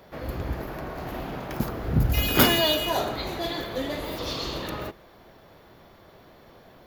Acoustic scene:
subway station